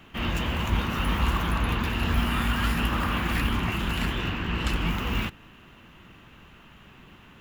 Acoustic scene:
park